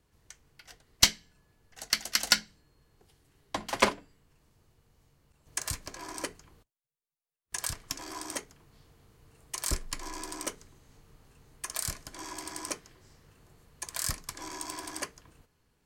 Telephone Dialing
This is a recording of an old black rotary telephone sounds. The sounds are first the handset being lifted, then the top switches being pressed, then the handset returned. This is then followed by the dial sounds starting with 1 then going all the way through to 0.
By editing using the sounds a complete telephone process can be created.
Recorded using ZOOM H2
british-telephone-dialing-sounds, old-style-telephone-sounds, rotary-telephone-sounds, telephone-SFX